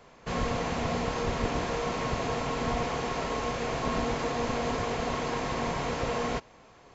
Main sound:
fan